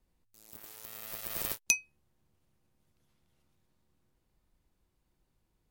By request. Sound of lightbulb dying. Used a frequency modulation to approximate the sound of filament burning up. Second sound is a pencil eraser tapped near the base of a 40W light bulb.
lightbulb, glass, spark, ring